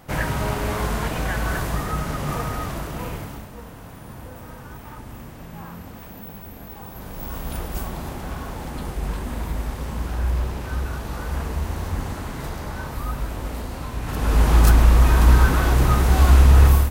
Traffic and a voice from a speaker in the street.
20120215